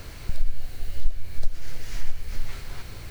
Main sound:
mosquito